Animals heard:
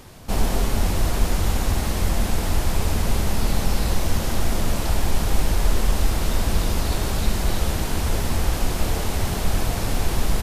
Black-throated Blue Warbler, Ovenbird